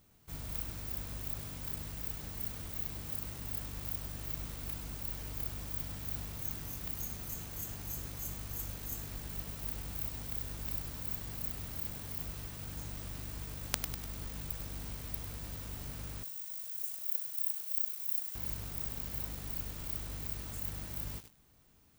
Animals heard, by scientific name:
Modestana ebneri